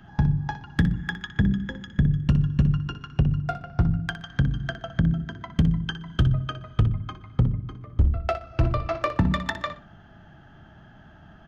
Slow cloud Synth music
I made the score in Maestro.
SFX conversion Edited: Adobe + FXs + Mastered
Keys, Synh, Electric, Chill, Key, SFX